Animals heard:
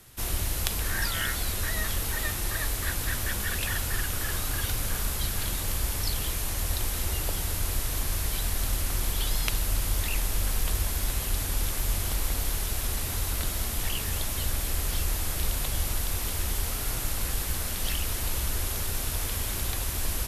Erckel's Francolin, Hawaii Amakihi